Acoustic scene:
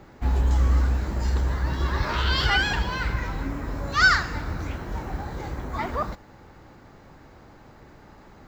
park